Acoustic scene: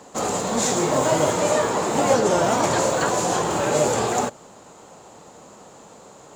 cafe